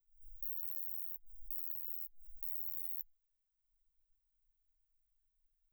Civilian Stun Gun 1/2 second zap
This is an updated (improved is debatable) version of my previous electric contact stun gun firing sound, except longer and without peaking.
You'll immediately notice it sounds like the boring buzz of a bee. Oh well, not like you'll get a lightning storm.
That's about it. Don't forget to have fun.
Copy pasta
Also commonly and incorrectly referred to as a "Taser" which is on the same level as calling a magazine a "clip". See Google for more info.
I can't help that it sounds like a bee. Also if it's too short, you'll have to make it longer in your DAW.
Uses (apart from videos that involve a stun gun or maybe a real Taser brand Taser): magic lighting zaps? A game show buzzer?
Possible VST modifications
Reverb: Sound impulses for speakers
Distortion (Guitar style): Military style radio noise
Chorus/flange: Science sounding things